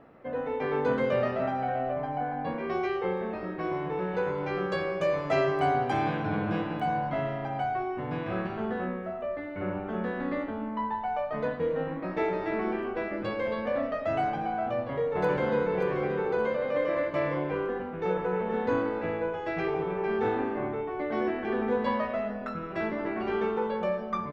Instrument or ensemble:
solo piano